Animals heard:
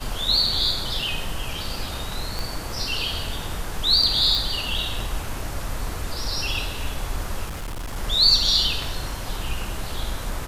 Eastern Phoebe, Eastern Wood pewee, Red-eyed Vireo, Scarlet Tanager